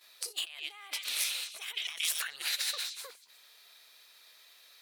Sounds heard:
laughter, human voice